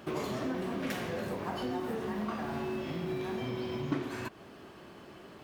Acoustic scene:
crowded indoor